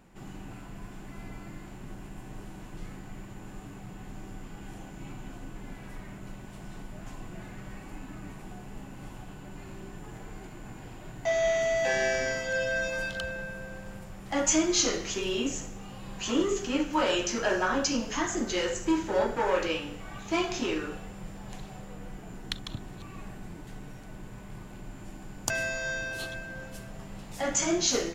singapore-mrt-give-way2
Station ambience, followed by
"Attention please, please give way to alighting passengers before boarding. Thankyou."
(twice) and then
"Please mind the platform gap"
mind-the-gap, mrt, singapore, station, train